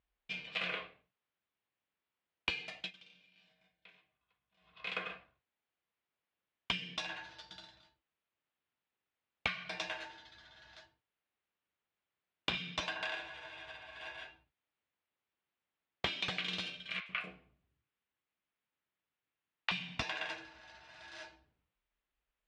Falling Coins
cash, coins, fallen, money, picking